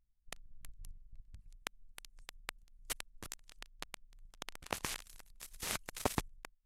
Vinyl - 45RPM - Start 2
Stylus placed on 45RPM record.